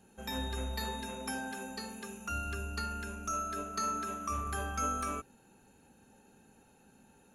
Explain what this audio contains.
xmas bellis5
Especially for Christmas. These sounds are made with vst instruments by Hörspiel-Werkstatt HEF
x-mas, instrument, weihnachten, effect, holiday, wonderland